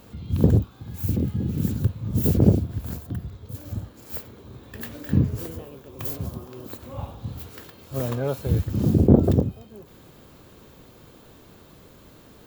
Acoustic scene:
residential area